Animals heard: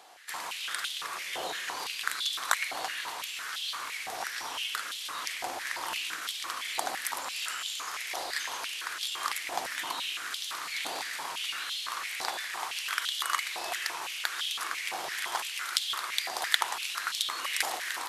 Black-capped Chickadee, Eastern Wood-Pewee, Red-eyed Vireo